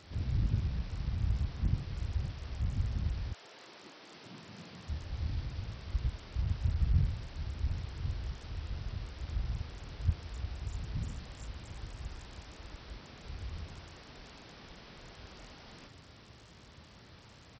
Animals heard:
Golden-crowned Kinglet